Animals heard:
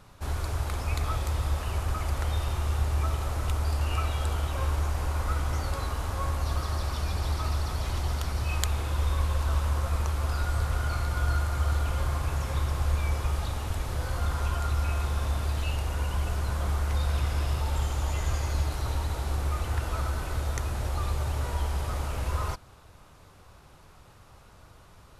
Canada Goose, Downy Woodpecker, Gray Catbird, Red-winged Blackbird, Swamp Sparrow